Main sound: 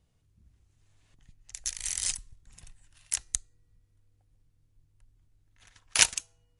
rooster crow